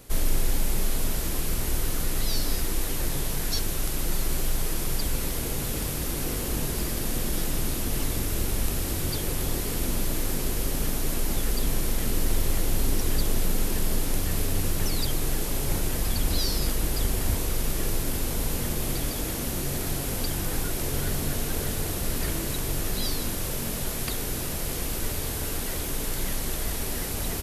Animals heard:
Hawaii Amakihi